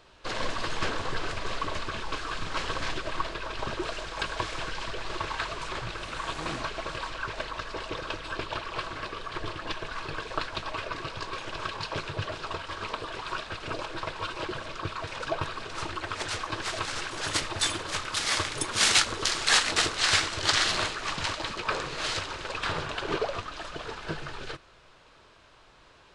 A brook in a forest in Stowe, Vermont, recorded in mid October with a Marantz PMD661 using an Audio-Technica BP4025 stereo microphone. My footsteps are audible towards the middle of the recording.